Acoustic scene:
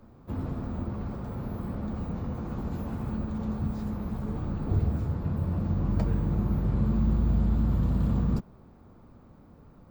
bus